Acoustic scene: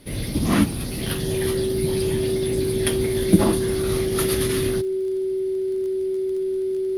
kitchen